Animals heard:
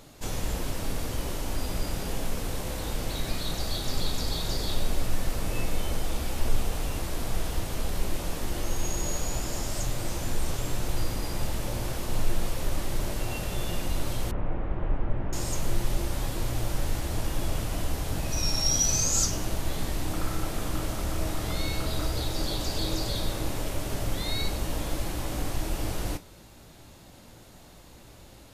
Barred Owl, Black-throated Green Warbler, Blackburnian Warbler, Hermit Thrush, Ovenbird